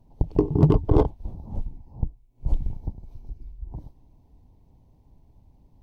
moving stuff around
noise, object, rummage